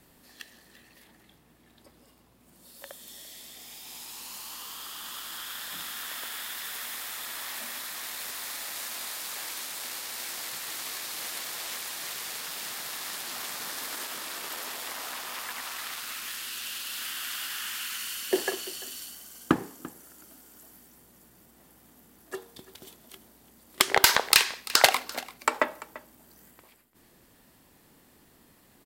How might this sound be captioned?
Soft drink
Opening a can of soda and pouring it into a glass. There's that initial traditional cracking open sound (almost sounds like bacon sizzling) followed by the fizz. Then the can is placed on a counter and crushed.
Recorded on a Samsung Galaxy S3
beverage, can, carbonated, coke, cola, drink, fizz, fizzy, opening, pop, soda, sparkling, sprite